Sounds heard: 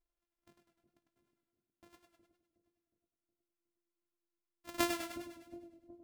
footsteps, keychain